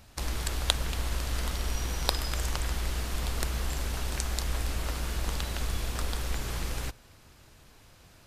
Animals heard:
Black-throated Green Warbler